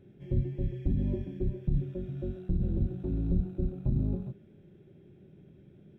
mexican shoes at the doors of sky
future, radio, sounds, space, star, SUN, wave